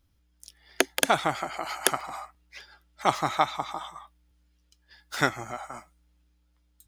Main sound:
laughter